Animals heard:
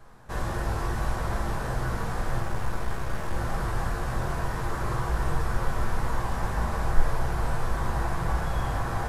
Blue Jay